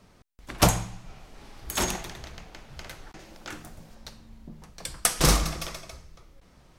Library door
Sound produced when we open the door of the library (first floor). This sound was recorded in the library of UPF.
campus-upf, door, library, UPF-CS13